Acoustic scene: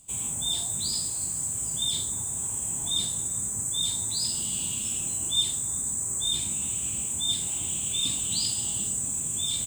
park